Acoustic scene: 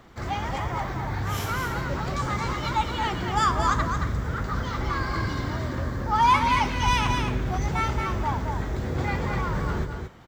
park